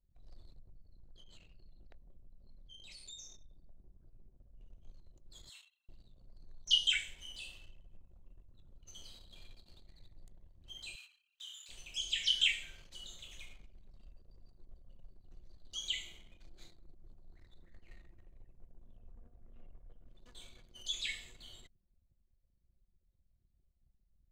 Lake King William Ambience
Morning ambience beside Lake King Willam, Tasmania: Grey Shrike-thrush, raven, wind increasing at 0.30, occasional rain drops. Recorded at 11.30 am, 27 Feb 2014 with Marantz PMD661, using a Rode NT55.
Lake-King-William, Tasmania